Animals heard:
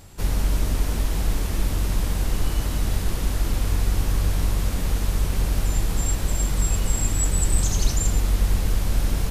Golden-crowned Kinglet, Hermit Thrush